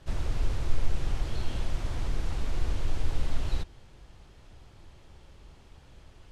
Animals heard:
Red-eyed Vireo